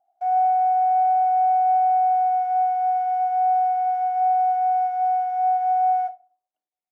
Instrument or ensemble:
ocarina